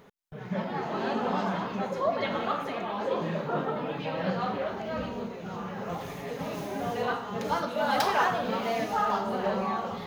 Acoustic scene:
crowded indoor